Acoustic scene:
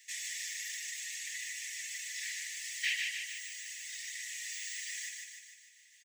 cafe